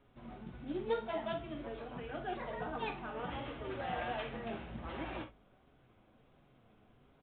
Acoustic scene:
crowded indoor